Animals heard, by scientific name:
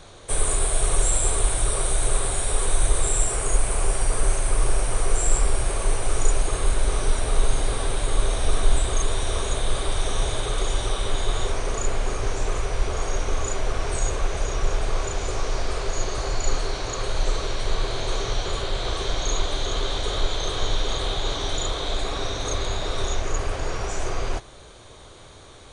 Boana faber